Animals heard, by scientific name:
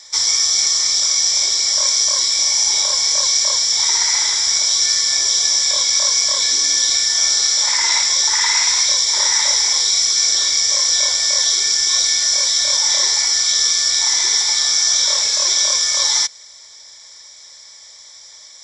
Boana albopunctata, Boana lundii, Dendropsophus cruzi, Physalaemus marmoratus